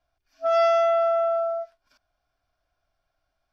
Clarinet - E5 - bad-attack-multiphonic
Part of the Good-sounds dataset of monophonic instrumental sounds.
instrument::clarinet
note::E
octave::5
midi note::64
good-sounds-id::3369
Intentionally played as an example of bad-attack-multiphonic
clarinet, E5, good-sounds, multisample, neumann-U87, single-note